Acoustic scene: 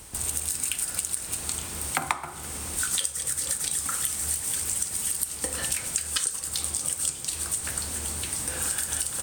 restroom